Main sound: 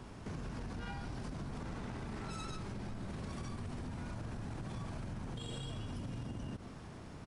truck